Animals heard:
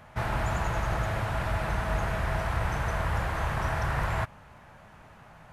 Black-capped Chickadee